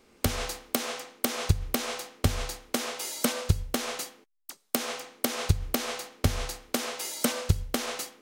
Raw Power 005
Produced for music as main beat.
raw, industrial, rock, drum, loops